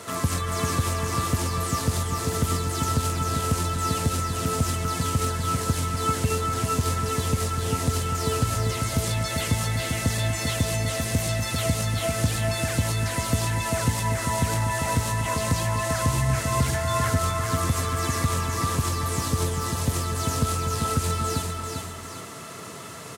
forgot what i named this track
This is a track I made to be used as opening credits, closing credits, or background music.